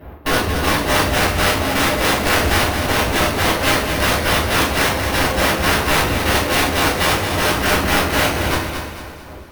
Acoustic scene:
crowded indoor